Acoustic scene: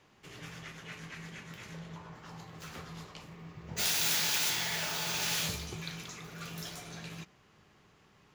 restroom